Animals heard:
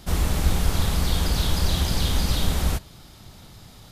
Ovenbird